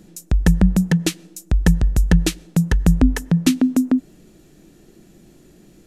A 100 BPM, 2 measure electronic drum beat done with the Native Instruments Battery plugin